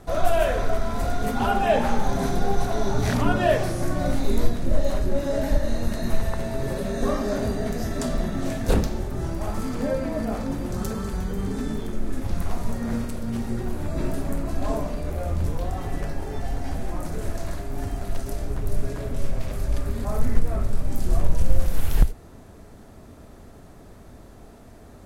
street sounds plus music
Nadezhda district, Sliven, Bulgaria
This is an important Roma "Ghetto" in Bulgaria.